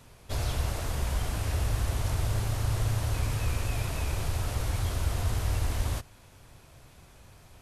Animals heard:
Tufted Titmouse